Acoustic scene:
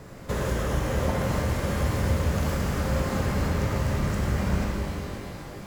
residential area